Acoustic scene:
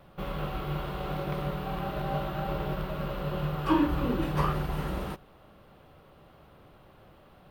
elevator